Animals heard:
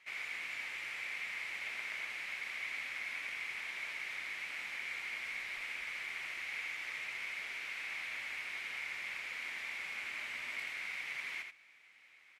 Golden-crowned Kinglet